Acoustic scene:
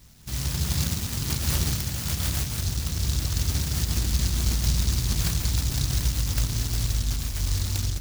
kitchen